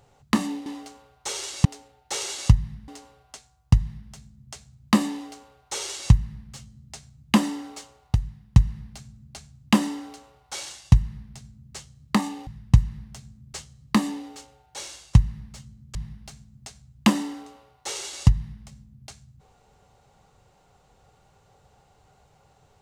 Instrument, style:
drum kit, rock